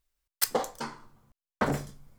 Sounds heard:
thump and thud